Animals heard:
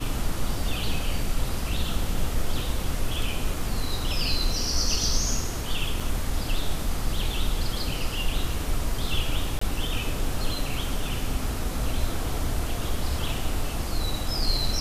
Black-throated Blue Warbler, Black-throated Green Warbler, Red-eyed Vireo